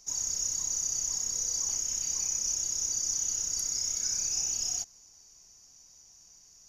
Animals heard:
Black-faced Antthrush, Buff-breasted Wren, Gray-fronted Dove, Plumbeous Pigeon, Striped Woodcreeper